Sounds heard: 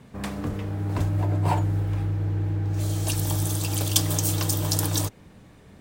footsteps, microwave, running water